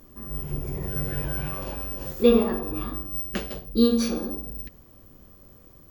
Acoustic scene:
elevator